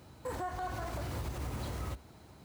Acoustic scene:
park